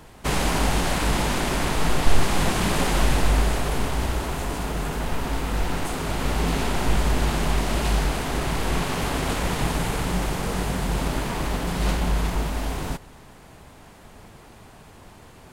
THe wind moves the leaves of some trees on a hill. The recorder is placed inside the little house with thw windows and door open.